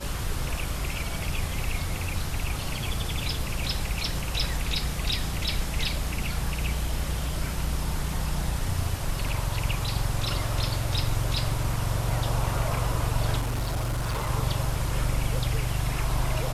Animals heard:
Gray-backed Camaroptera, Southern Fiscal, Yellow-breasted Apalis